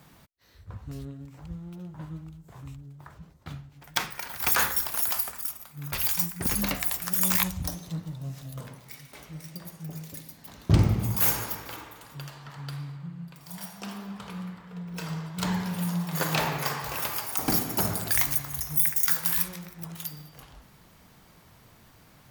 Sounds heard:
door open close, footsteps, keychain